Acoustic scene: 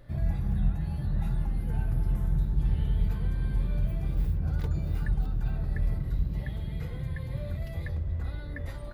car